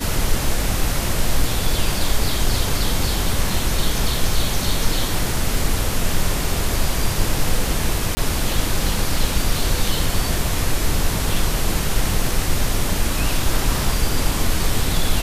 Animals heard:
Ovenbird, Red-eyed Vireo